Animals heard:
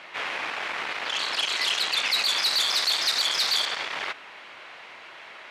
Mourning Warbler, Ovenbird